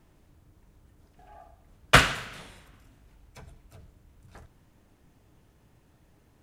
The house opposite of mine gets a new roof. The workers throw the old tiles down into a container in the street. Marantz PMD670 with AT825 recorded from some 5 metres away. Unprocessed.